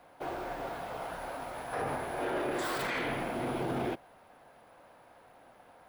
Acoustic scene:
elevator